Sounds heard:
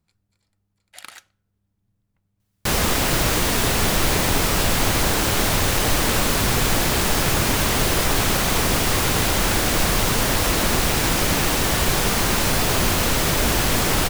camera, mechanisms